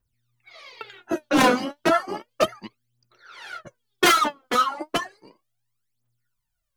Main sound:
cough